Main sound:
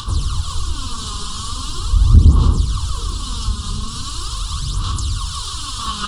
thunder